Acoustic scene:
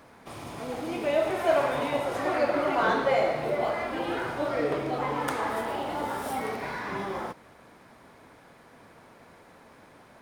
crowded indoor